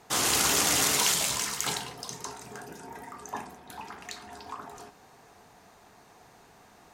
turning off tub
sound, class, intermediate